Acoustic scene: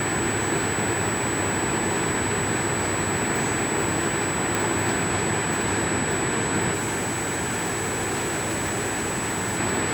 subway station